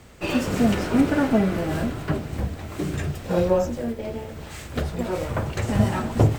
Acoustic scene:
elevator